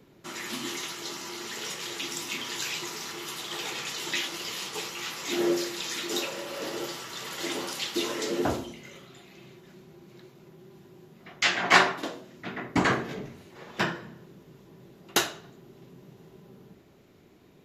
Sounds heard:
door open close, light switch, running water